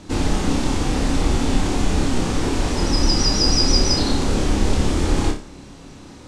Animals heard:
Yellow-rumped Warbler